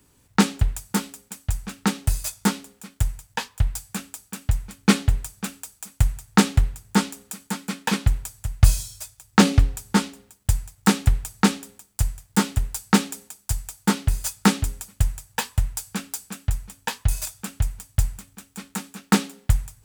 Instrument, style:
drum kit, funk